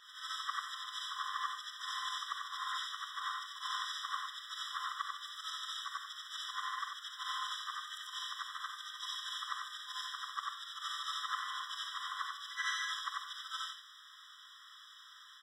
Das Ist der Organsound
2 broken organs and 2 lunatics in one room. An experiment gone off the hook.
Detuned, Organs